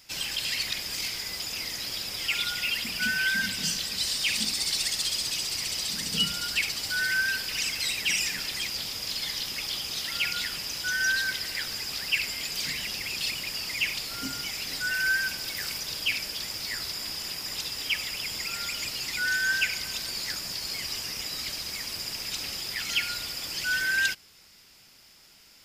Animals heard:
Black Cuckoo